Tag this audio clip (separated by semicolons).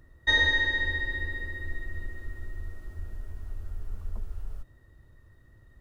samples; note; keyboard; toy